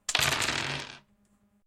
Rolling lots of dice (D&D)
Rolling a whole bunch of dice, as though in a game of Dungeons & Dragons.
Created for the visual novel, "My Poison Summer."
rolling, DM, role-play, dice, D20, play, DND, player, rolls, roll, RPG, dungeons-and-dragons, die, roleplay